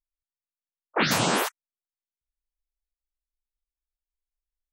Generated with Audio Paint. Such sound, much experiment.
audio, generated, paint, sound